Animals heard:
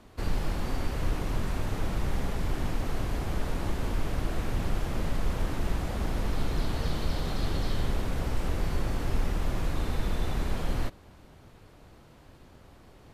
Ovenbird, Winter Wren